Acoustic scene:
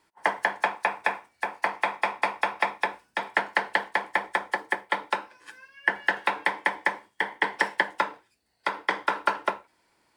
kitchen